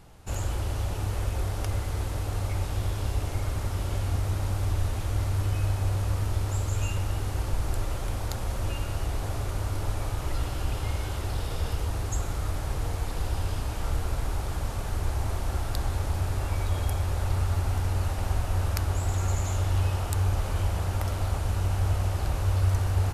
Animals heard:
Black-capped Chickadee, Wood Thrush, unidentified bird